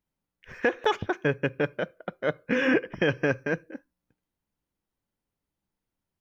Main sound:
laughter